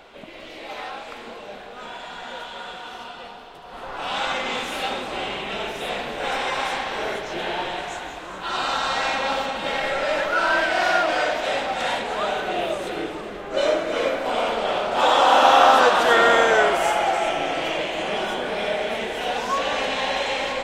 The crowd at Dodger stadium singing the traditional song "Take me Out to the Ball Game" with some hometown spirit.
crowd, sports, applause